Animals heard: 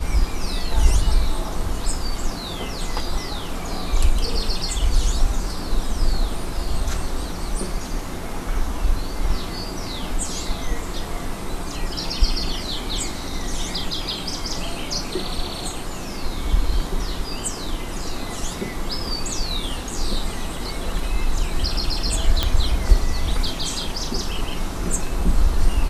House Wren, Rufous-collared Sparrow